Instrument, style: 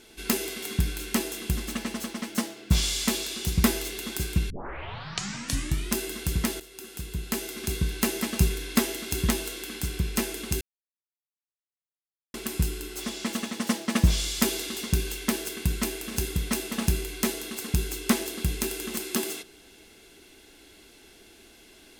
drum kit, dance